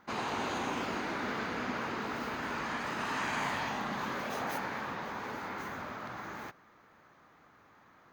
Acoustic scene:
street